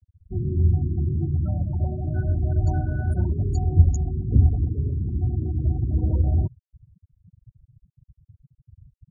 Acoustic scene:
car